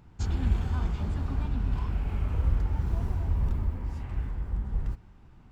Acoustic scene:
car